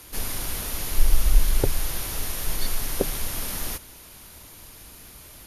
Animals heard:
Hawaii Amakihi